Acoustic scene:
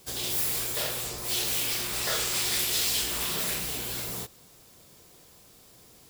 restroom